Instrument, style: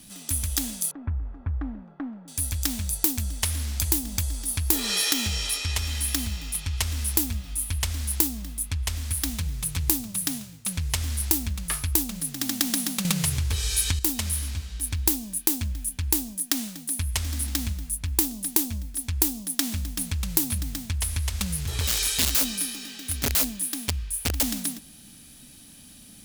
drum kit, jazz